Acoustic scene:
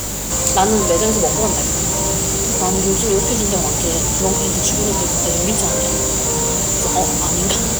cafe